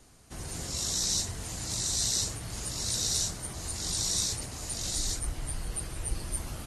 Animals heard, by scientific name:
Neotibicen robinsonianus